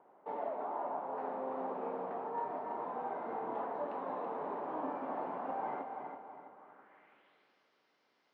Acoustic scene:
cafe